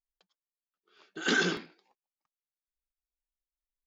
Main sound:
throat clearing